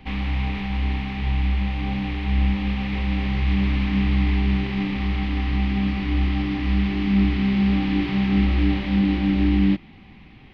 cine background8
made with vst instruments
music, scary, drama, deep, horror, sci-fi, spooky, ambience, atmosphere, thrill, background, space, cinematic